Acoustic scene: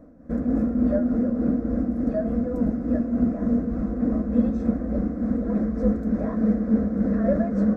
subway